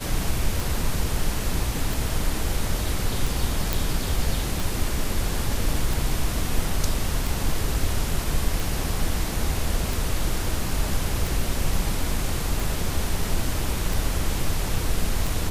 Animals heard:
Ovenbird